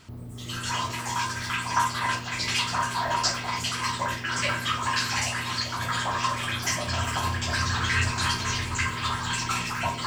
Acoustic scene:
restroom